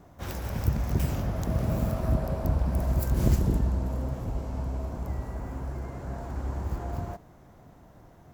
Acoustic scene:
street